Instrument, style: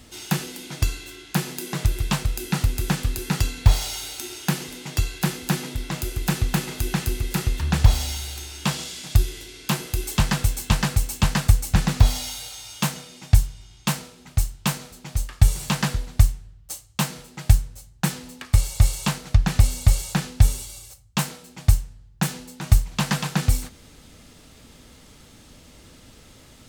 drum kit, funk